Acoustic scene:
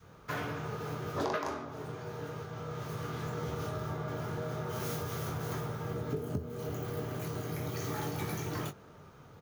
restroom